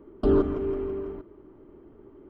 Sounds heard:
organ, keyboard (musical), musical instrument, music